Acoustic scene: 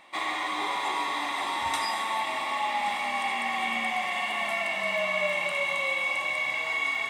subway